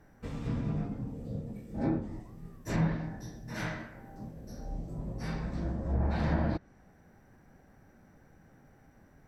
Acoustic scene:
elevator